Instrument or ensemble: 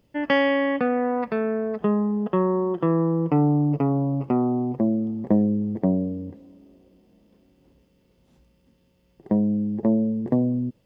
electric guitar